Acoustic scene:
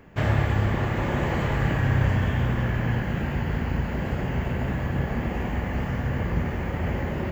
street